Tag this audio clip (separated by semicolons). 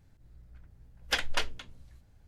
door; lock; open